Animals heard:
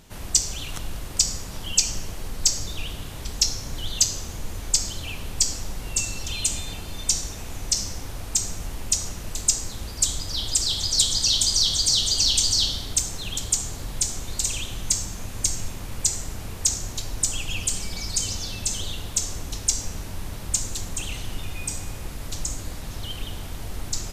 Chestnut-sided Warbler, Eastern Chipmunk, Hermit Thrush, Ovenbird, Red-eyed Vireo